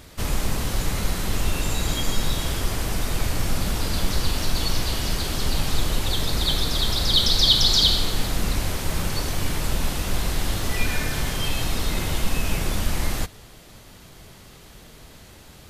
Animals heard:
Black-capped Chickadee, Hermit Thrush, Ovenbird, Winter Wren, Wood Thrush